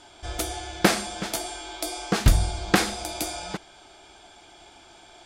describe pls
trip hop-11
trip hop acoustic drum loop
loops, drum, acoustic